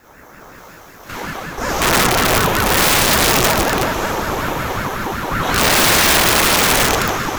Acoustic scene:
restroom